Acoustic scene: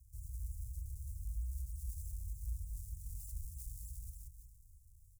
residential area